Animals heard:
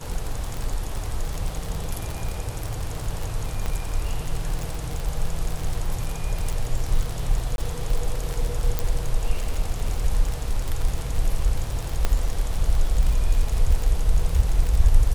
Blue Jay, Great Crested Flycatcher